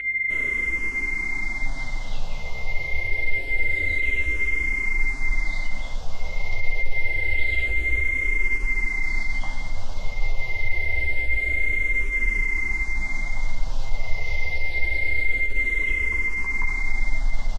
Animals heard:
Black-and-white Warbler, Chestnut-sided Warbler, Red-eyed Vireo, Veery, Yellow-bellied Sapsucker